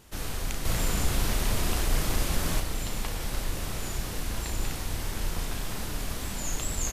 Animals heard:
Black-and-white Warbler, Brown Creeper